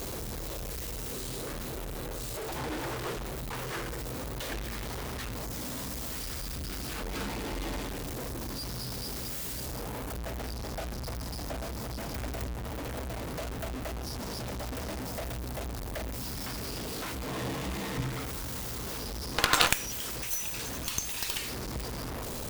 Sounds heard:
keyboard typing, keychain, window open close